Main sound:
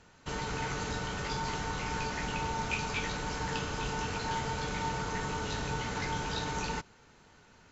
pump